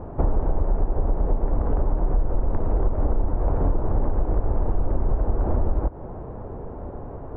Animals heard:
American Redstart